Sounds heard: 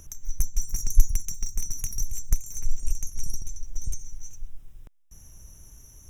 bell